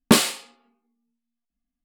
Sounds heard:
snare drum, drum, percussion, musical instrument, music